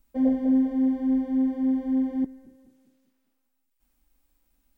THE REAL VIRUS 09 - SUB BAZZ - C4
Big bass sound, with very short attack and big low end. High frequencies get very thin... All done on my Virus TI. Sequencing done within Cubase 5, audio editing within Wavelab 6.
bass, multisample